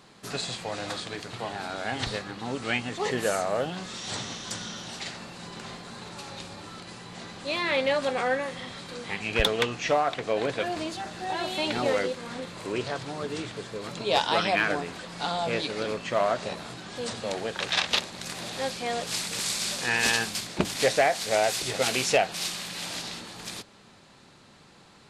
Buying a mood ring and some clay in the gift store recorded at Busch Wildlife Sanctuary with Olympus DS-40.
ambient, cash, field-recording, nature, register, store